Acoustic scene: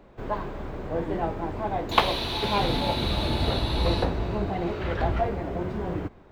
subway